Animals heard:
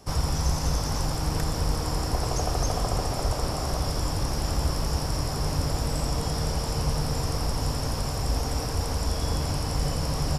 Black-capped Chickadee, Pileated Woodpecker